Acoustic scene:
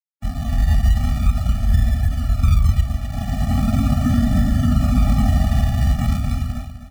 residential area